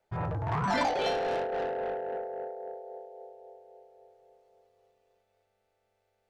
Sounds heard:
keyboard (musical), musical instrument, music